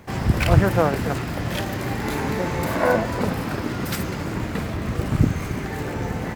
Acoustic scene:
street